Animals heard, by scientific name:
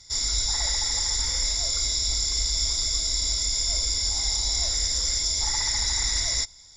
Boana albopunctata, Physalaemus cuvieri